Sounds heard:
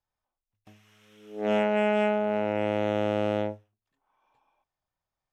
wind instrument and woodwind instrument, musical instrument, music